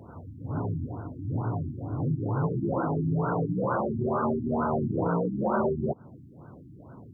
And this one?
Pro Stock Burn Out 1 - Santa Pod (B)
Recorded using a Sony PCM-D50 at Santa Pod raceway in the UK.
Engine, Race, Motor-Racing, Dragster, Drag-Racing